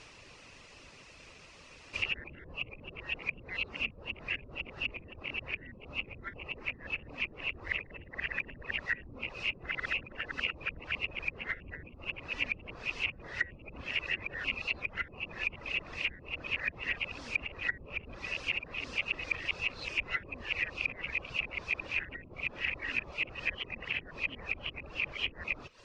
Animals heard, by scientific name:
Boana bischoffi, Boana leptolineata, Leptodactylus latrans, Sphaenorhynchus surdus